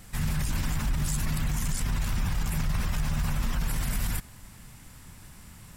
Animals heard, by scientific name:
Chorthippus brunneus